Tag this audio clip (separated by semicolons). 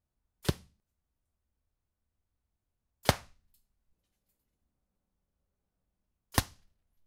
target; arrow-hits-target